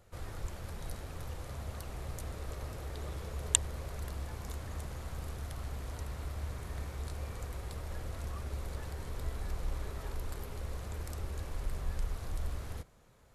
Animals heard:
Canada Goose